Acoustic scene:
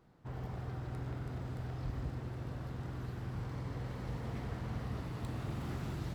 street